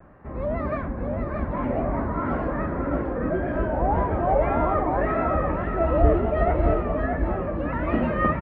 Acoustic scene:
park